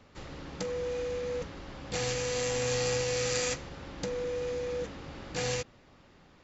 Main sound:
slide rail